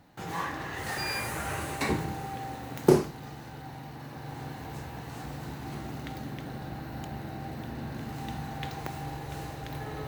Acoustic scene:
elevator